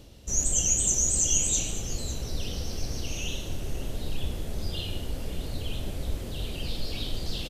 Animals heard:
Black-and-white Warbler, Black-throated Blue Warbler, Ovenbird, Red-eyed Vireo